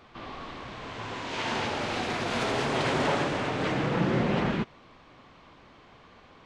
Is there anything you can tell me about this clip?
5 Navy-Blue-Angels-jets CLIP
April 2015. Boston Flyover of Navy Blue Angel jets. Recorded in stereo with Zoom H4n.
navy, blue, boston, angel, jets, flyover, field-recording